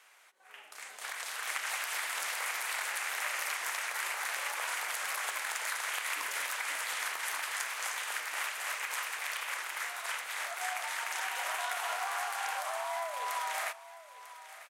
Nagranie oklasków na początku koncertu Jakuba Jurzyka w Białołęckim Ośrodku Kultury 15 marac 2015 roku